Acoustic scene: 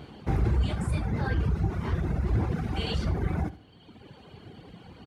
subway